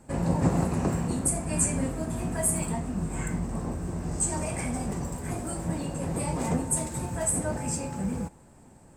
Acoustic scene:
subway